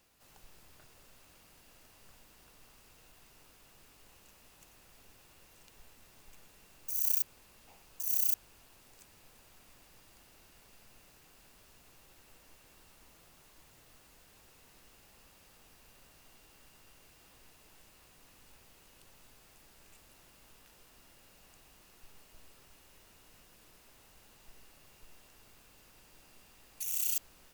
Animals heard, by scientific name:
Rhacocleis germanica